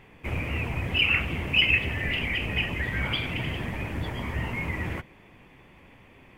Date/Datum= 15.04.2010,
Time/Uhrzeit= 05:38Uhr
Lokation/Ort= Buschgraben-See,Berlin (south-Berlin)
Recorded with my handy.
Friendly greetings from Berlin-City,Germany!